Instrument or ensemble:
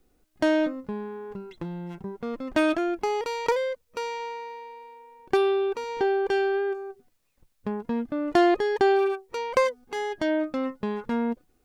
acoustic guitar